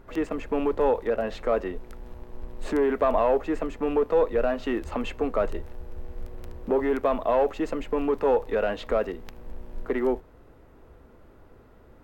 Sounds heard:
crackle